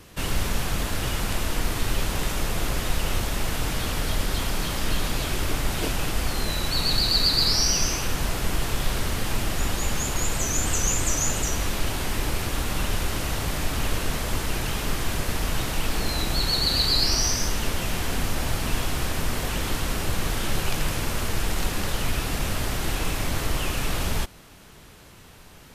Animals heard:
Black-and-white Warbler, Black-throated Blue Warbler, Ovenbird, Red-eyed Vireo